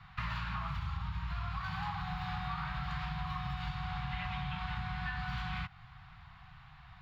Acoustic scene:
cafe